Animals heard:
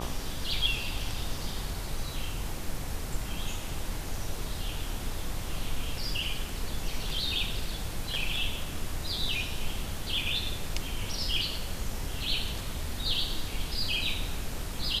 Ovenbird, Red-eyed Vireo